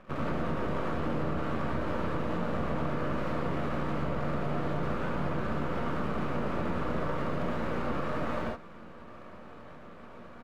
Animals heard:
Cassin's Vireo